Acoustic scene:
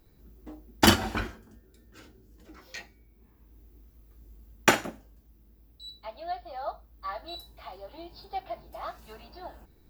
kitchen